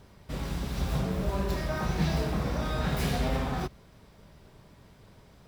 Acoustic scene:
restaurant